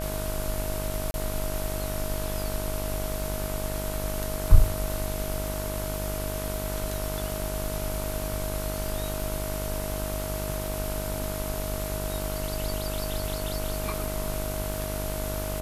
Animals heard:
Erckel's Francolin, Eurasian Skylark, Hawaii Amakihi